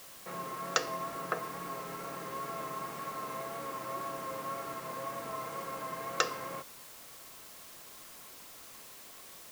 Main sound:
valve